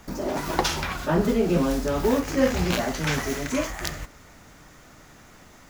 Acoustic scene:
crowded indoor